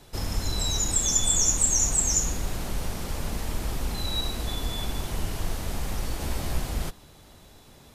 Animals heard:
Black-and-white Warbler, Black-capped Chickadee, Winter Wren